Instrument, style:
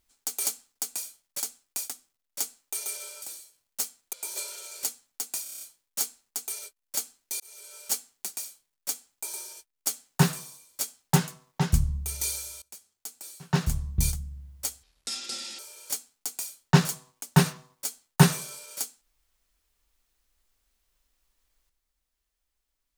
drum kit, jazz